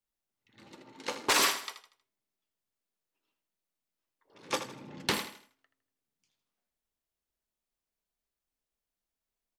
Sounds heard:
drawer open or close, domestic sounds and home sounds